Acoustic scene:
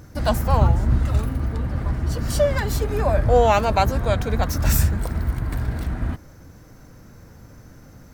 car